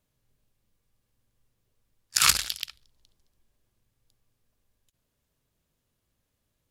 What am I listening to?
Cracking Eggshell fast, sounds like breaking bones.